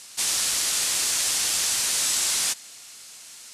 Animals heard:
Golden-crowned Kinglet